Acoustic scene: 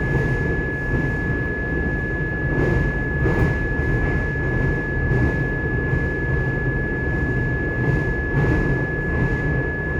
subway